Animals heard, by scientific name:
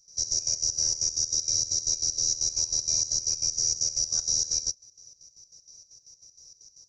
Physalaemus cuvieri